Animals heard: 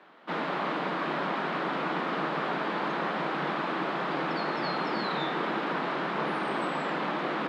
Cabanis's Ground-Sparrow